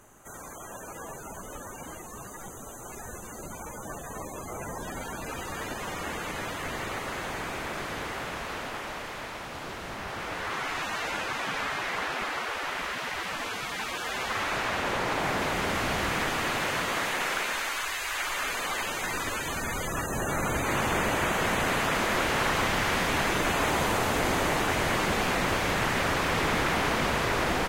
filt-noise01 juppitersea84
space sea effect made in puredata filtering a white noise source
sample, filter, sea, puredata, noise, bandpass